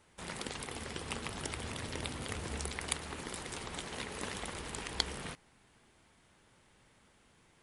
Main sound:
rain